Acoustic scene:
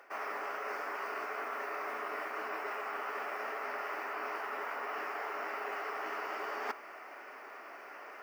elevator